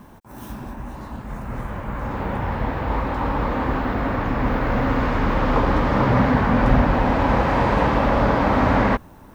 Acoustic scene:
residential area